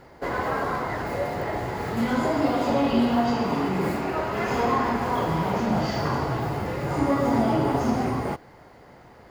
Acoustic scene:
subway station